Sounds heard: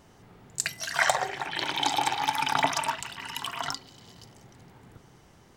fill (with liquid), trickle and dribble, liquid, pour